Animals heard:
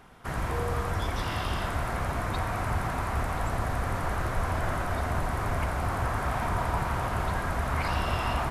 Mourning Dove, Red-winged Blackbird